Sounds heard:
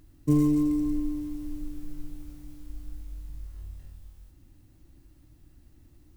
piano, keyboard (musical), musical instrument, music